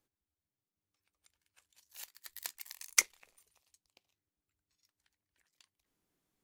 Tile cutting
Using a tile cutter to cut mosaic tiles at a slow and fast pace sequentially.